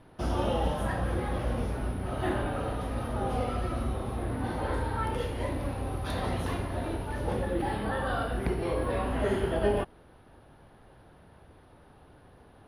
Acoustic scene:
cafe